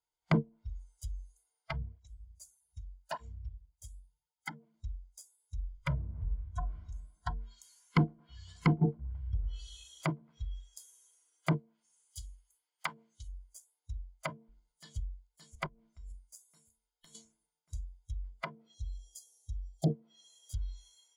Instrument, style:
drum kit, rock